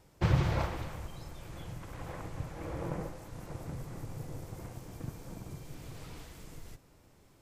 Exploding firework in the distance.
bang, crack, distant, echo, field-recording